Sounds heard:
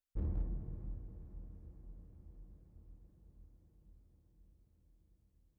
explosion